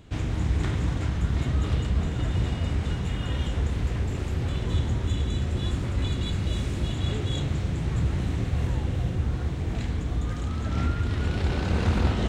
over 3 minutes of loud motorcycles streaming by revving their engines plus sirens and horns during an insane motorcade of bikes and choppers that temporarily took over streets of the Westside Highway. Sirens are not police but are from bikes in the motorcade. Includes people talking and crowd noise in the background, some distant helicopter and followed up by some very relaxing chimes in the park that's adjacent the Highway. Recorded September 2022.
This recording was done with binaural mics, and will sound best on headphones.
File was edited for fade in/out, hi pass filter